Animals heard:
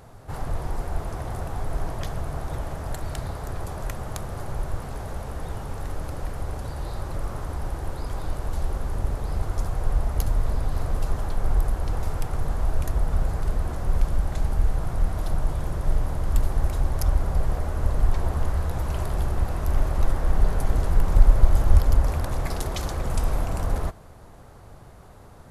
Eastern Phoebe